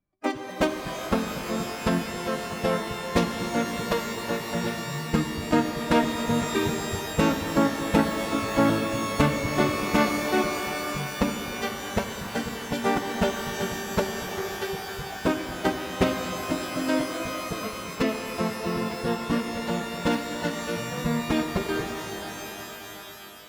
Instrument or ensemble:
acoustic guitar